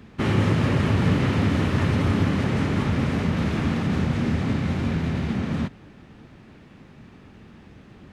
Gueterzug Bremen
a stopped freight train in Bremen, germany, the engine running idle. while the train waits for a green signal, two passenger trains pass. after that the freight train starts. It´s summer (june) and you here birds whistling along.